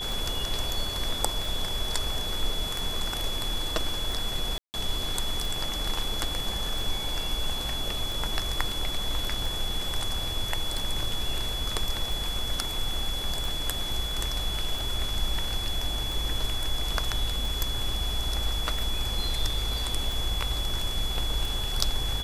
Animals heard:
Hermit Thrush